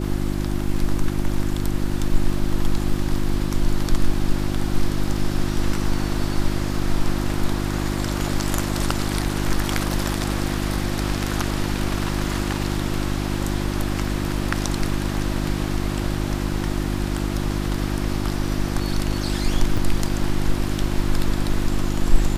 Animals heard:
Black-throated Green Warbler, Blackburnian Warbler